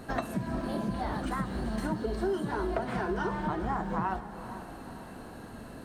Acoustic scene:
restaurant